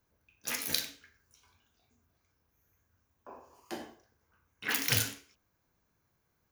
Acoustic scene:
restroom